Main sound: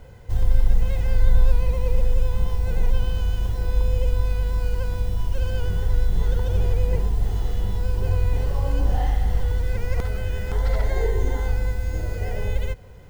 mosquito